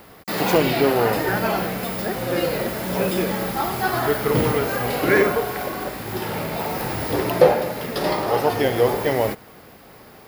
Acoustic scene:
cafe